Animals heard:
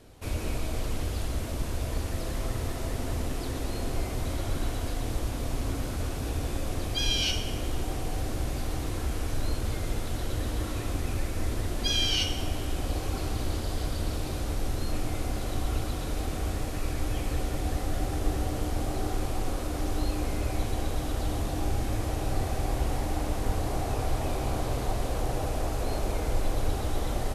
Blue Jay